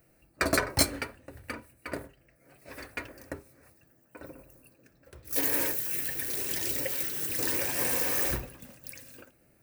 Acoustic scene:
kitchen